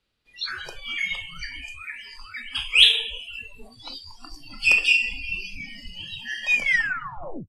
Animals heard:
Hawaii Amakihi, Iiwi, Northern Cardinal